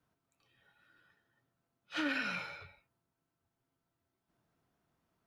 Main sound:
sigh